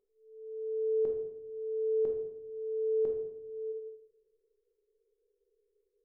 CHAMBON Candice 2014 2015 Alarm
HOW I DID IT?
generate a wistle sound (sinus) at 440hz, 0,8 dB, 1 sec
apply effects : Fade in, Repeat x3
HOW CAN I DESCRIBE IT? (French)----------------------
// Typologie (Cf. Pierre Schaeffer) :
N + X’
// Morphologie (Cf. Pierre Schaeffer) :
1- Masse: son cannelé
2- Timbre harmonique: terne
3- Grain: lisse
4- Allure: simple
5- Dynamique : attaque douce
6- Profil mélodique: pas d’hauteur différente
7- Profil de masse
Site : une seule hauteur de son
Calibre : pas de filtrage ni équalisation
alarm, alert, Stressful, warning